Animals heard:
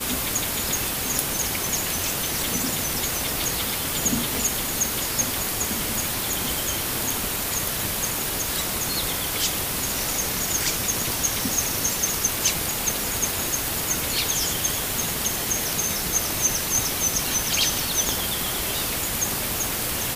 Mouse-colored Penduline-Tit